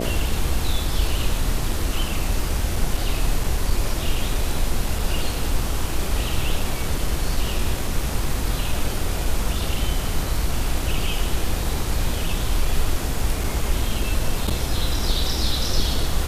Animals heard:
Ovenbird, Red-eyed Vireo